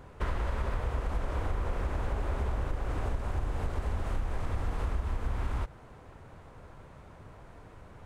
windy forest and squeaky gate
Recorded in February 2011 at one of my favourite spots. It was a windy day in this forest and there is this pyramid, to which grounds there is this squeaky gate. Very spooky!
spooky, athmoshere, wind, forest, flickr, squeak, windy-forest